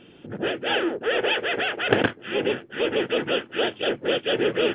I'm not a DJ but i scratched a record on a stereo